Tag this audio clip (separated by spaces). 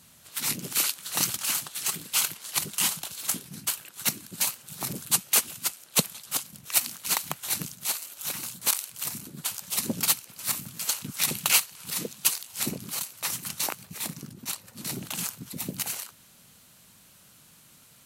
woods running leaves